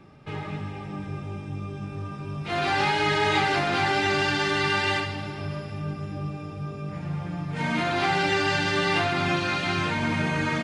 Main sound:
piano